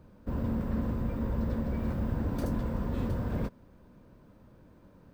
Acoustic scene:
bus